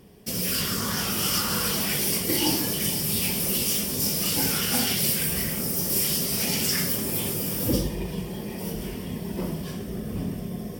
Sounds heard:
running water